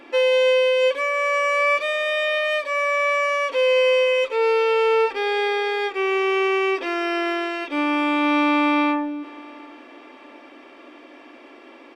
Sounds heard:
bowed string instrument, musical instrument, music